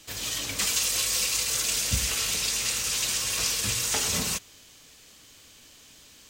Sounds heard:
running water, wardrobe drawer open close